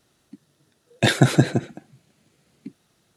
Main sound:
laughter